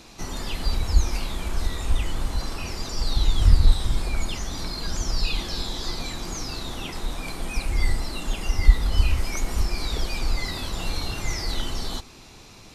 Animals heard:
Rufous-collared Sparrow, Yellow-backed Oriole